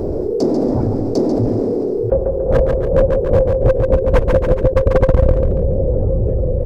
short sms coin
short, coin